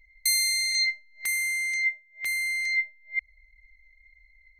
Generate a pluck sound with a 96 MIDI pitch. Add an echo and then a wahwah effect at the last part of each echoes.
echo, pluck, wahwah